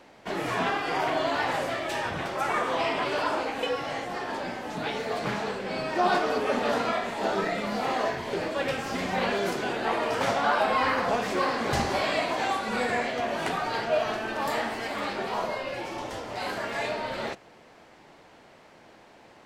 crowd int high school lounge busy students chatting hanging out2 Montreal, Canada
lounge, chatting, Canada, busy, crowd, school, students, high, int